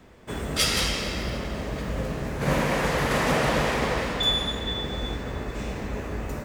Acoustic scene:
subway station